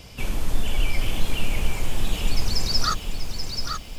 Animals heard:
American Crow, American Robin, Chestnut-sided Warbler, Red-eyed Vireo